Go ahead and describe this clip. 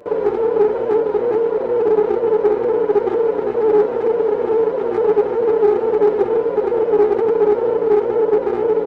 radio circuit bending 1
Noisy sounds recorded from a circuit-bent radio transistor
ciruit-bending, radio